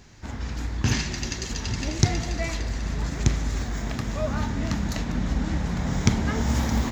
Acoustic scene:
residential area